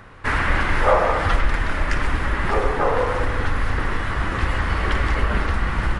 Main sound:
dog bark